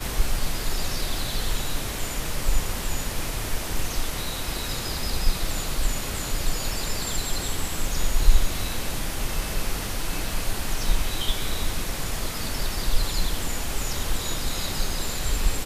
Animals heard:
Golden-crowned Kinglet, Mountain Chickadee, Red-breasted Nuthatch, Western Tanager, Yellow-rumped Warbler